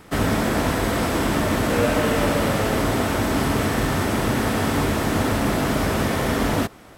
180619 BerlinKoenigsdruck WA RearHall ST
Stereo recording of the main printing floor of a printing firm in Berlin/Germany. Recording was conducted in the rear of the hall, printing machines are running and idling, some workers' voices can be heard in the background.
Recorded with a Zoom H2n, mics set to 90° dispersion.
This recording is also available in 5.1 surround. Drop me a message if you want it.